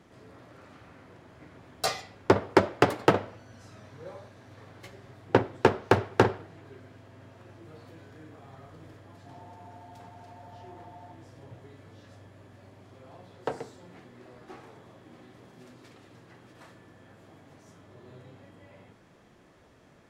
Audio of a barista making a cappuccino from start to finish. Recorded via boom mic in a small coffee shop in Charlotte NC.